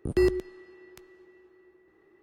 Just another beep, I love it.